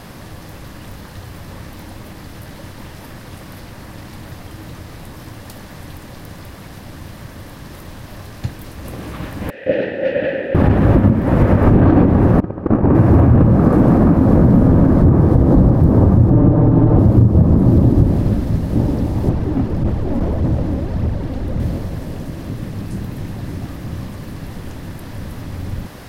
Thunderstorm 1 7-Jun-2016
Tuesday 7-Jun-2016, massive thunderstorms swept through the United Kingdom.
It is rare to get a thunderstorm that is so close and so violent.
I made this recording with my Zoom H1.
At the start, you can hear me walking away from the recorder on a wooden floor.
thunder, wood-floor, lightning, thunder-storm, storm, rain, thuunderstorm, walk, walking, step